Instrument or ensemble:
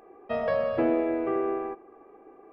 solo piano